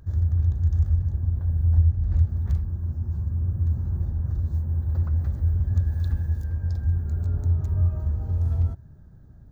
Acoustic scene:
car